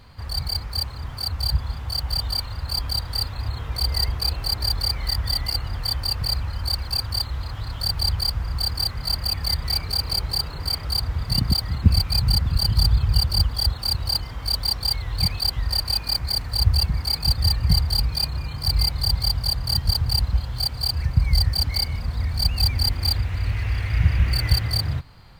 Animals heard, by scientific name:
Gryllus campestris